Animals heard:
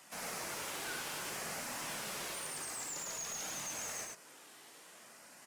Rufous-tailed Hummingbird